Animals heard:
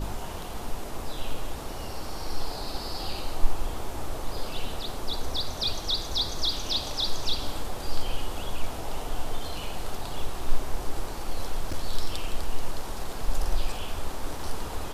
Ovenbird, Pine Warbler, Red-eyed Vireo